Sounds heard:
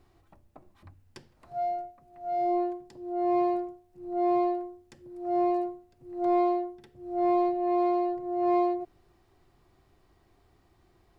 organ, keyboard (musical), musical instrument, music